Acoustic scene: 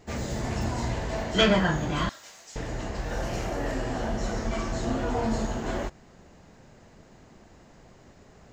elevator